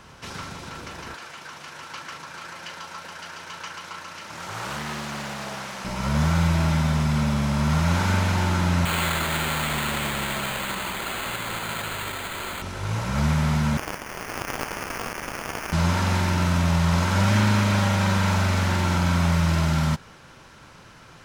diesel mercedes 190 D
diesel, mercedes, engine
mercedes, diesel, engine